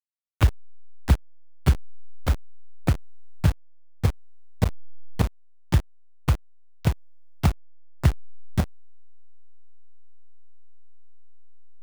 Beating Chest Whilst Wearing Suit
Recording of me beating my chest whilst wearing a suit.
Mid frequency fabric rustle, low-mid frequency and bass thuds.
Recorded with an Aston Origin condenser microphone.
Corrective Eq performed.
chest, thud, wearing-suit, hitting, beat, rustle, rustling, thudding, hit, fabric, suit, beating